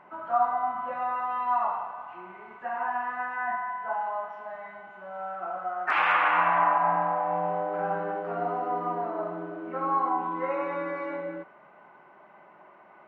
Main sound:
singing